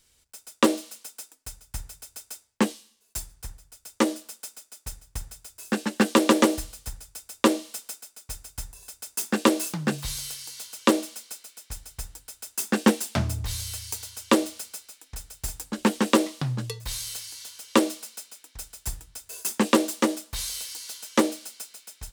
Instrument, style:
drum kit, rock